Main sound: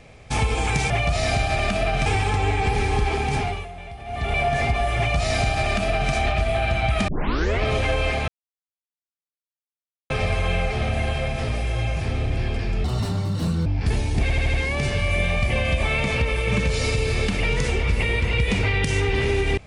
singing